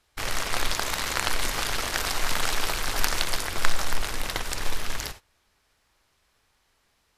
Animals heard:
Eastern Wood pewee